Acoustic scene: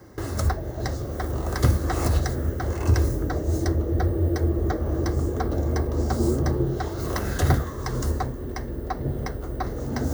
car